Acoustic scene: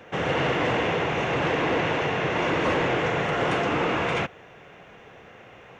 subway